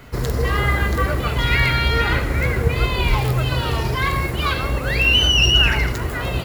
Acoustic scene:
residential area